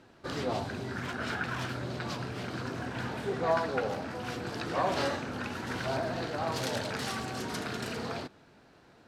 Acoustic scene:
crowded indoor